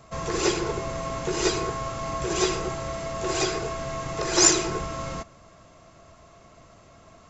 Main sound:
slide rail